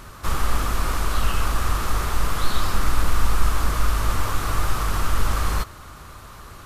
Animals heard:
Red-eyed Vireo